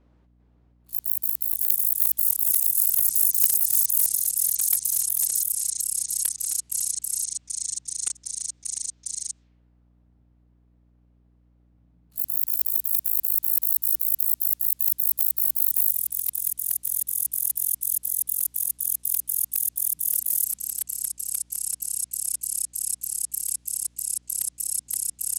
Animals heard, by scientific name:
Bicolorana bicolor